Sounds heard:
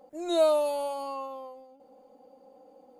male speech and man speaking, speech, human voice